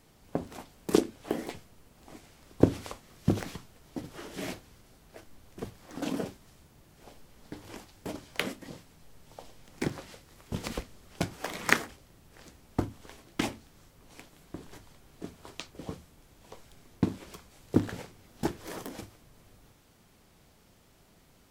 concrete 15b darkshoes shuffle
Shuffling on concrete: dark shoes. Recorded with a ZOOM H2 in a basement of a house, normalized with Audacity.
step, steps, footstep, footsteps